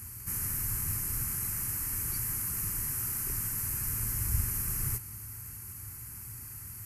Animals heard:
Hawaii Amakihi